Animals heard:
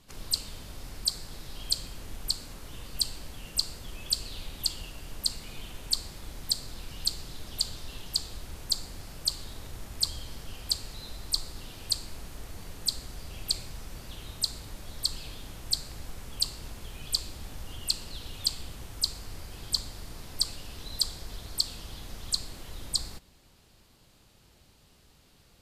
Red Squirrel, Red-eyed Vireo